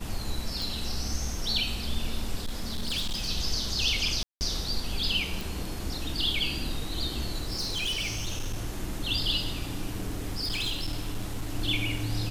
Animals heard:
Black-throated Blue Warbler, Eastern Wood pewee, Ovenbird, Red-eyed Vireo